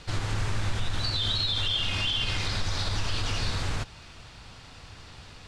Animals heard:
Ovenbird, Red-eyed Vireo, Veery